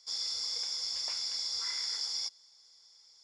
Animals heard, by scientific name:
Boana albopunctata